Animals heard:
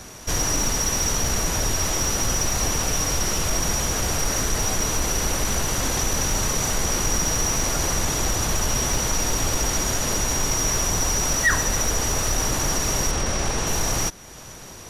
Black-tailed Oriole